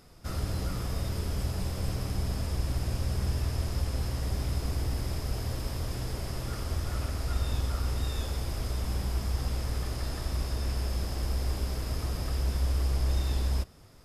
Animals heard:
American Crow, Blue Jay